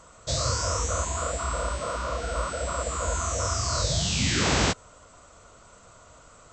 Random noise generator.